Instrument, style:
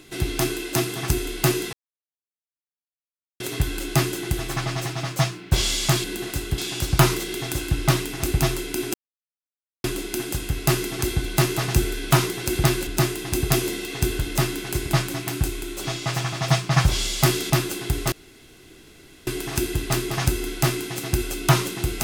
drum kit, dance